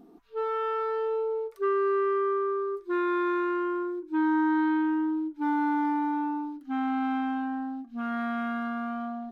Clarinet - Asharp major
Part of the Good-sounds dataset of monophonic instrumental sounds.
instrument::clarinet
note::Asharp
good-sounds-id::7586
mode::major